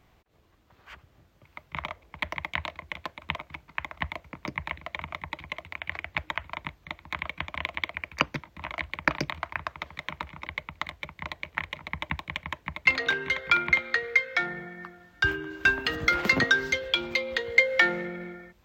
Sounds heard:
keyboard typing, phone ringing